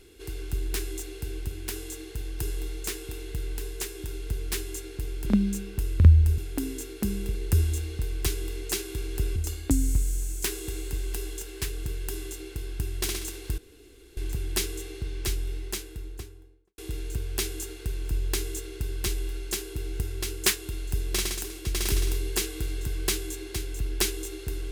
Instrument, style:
drum kit, latin